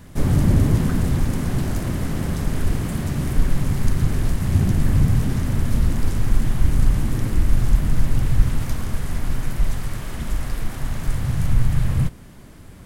Field-recording of a thunderstorm starts with rain and nice rolling thunder.
weather, raining, thunder-storm, thunderstorm, nature, storm, lightning, rain, field-recording, thunder, flash